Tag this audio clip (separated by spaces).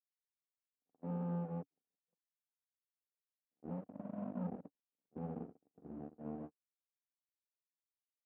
bigfoot effect nature sasquatch sound yeti